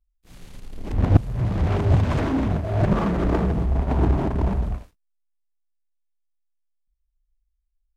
mp bullroarer
Fluid low frequency sequence, processed.
processed, rumble, low-frequency, fuid